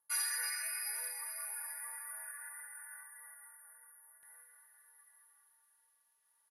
Magic wand sound made for theatre. Used Cubase and Reason.
fairy, Magic, tale, wand, synth